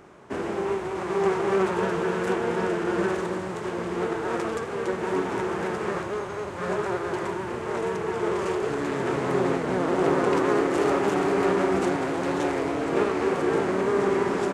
A stereo field-recording of many bees, of various species foraging on a Cotoneaster plant. Recorded on a sunny but windy day. Rode NT-4 > FEL battery pre-amp > Zoom H2 line-in.
field-recording, bees, stereo, xy